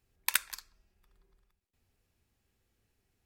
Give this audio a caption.
Stapler Hands 03
Collection of sounds from a stapler. Some could be used as gun handling sounds. Recorded by a MXL V67 through a MOTU 828 mkII to Reaper.
click, hit, staple, thud